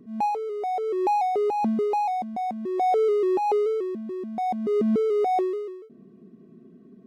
Retro Melodic Tune 18 Sound
8bit, computer, cool, effect, game, melodic, melody, old, original, retro, sample, school, sound, tune